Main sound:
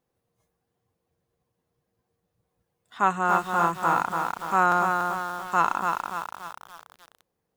laughter